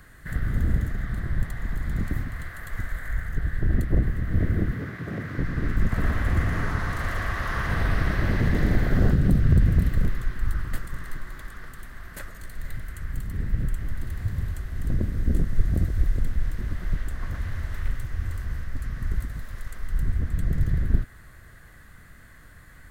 bike ride
This is a shorter clip of a binaural recording I did under another bridge in south Austin (geotagged). The total distance ridden in the clip is about two hundred yards. It was pretty windy at around 10MPH and a hot day (98 or so). This is on a little dirt path along a frontage road of a highway.
recording chain: SP-TFB-2-->iriver h120 gain at 24dB